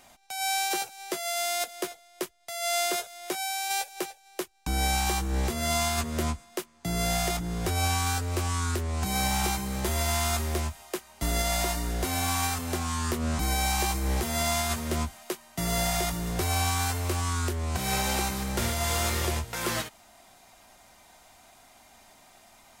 this song is a song I made in garageband and it doesn't sound like a theme it sounds like a song